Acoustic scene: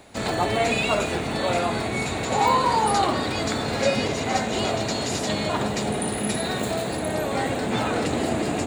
street